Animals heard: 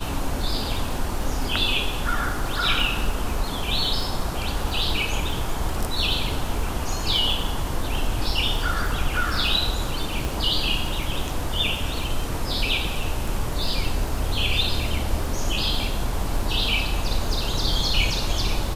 American Crow, Black-capped Chickadee, Ovenbird, Red-eyed Vireo